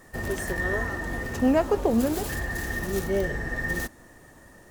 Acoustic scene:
subway